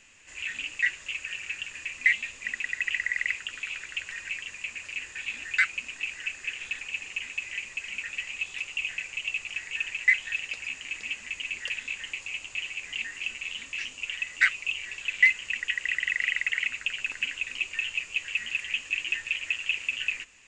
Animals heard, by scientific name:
Boana bischoffi, Leptodactylus latrans